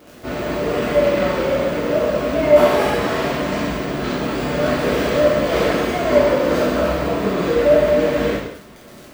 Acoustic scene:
restaurant